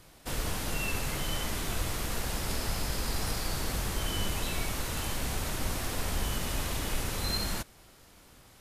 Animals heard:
Hermit Thrush, Orange-crowned Warbler